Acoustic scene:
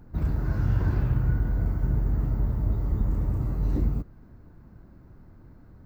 car